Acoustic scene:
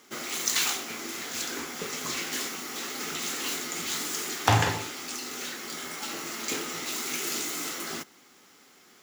restroom